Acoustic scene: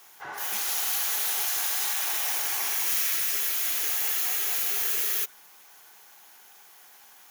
restroom